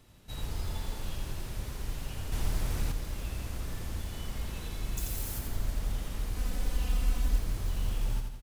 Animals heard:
Hairy Woodpecker, Hermit Thrush, Red-eyed Vireo